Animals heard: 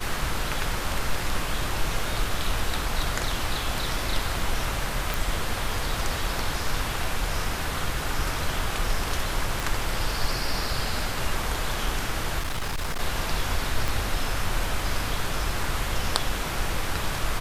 Ovenbird, Pine Warbler